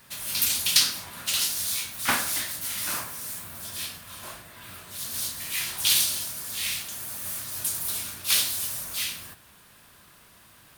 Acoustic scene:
restroom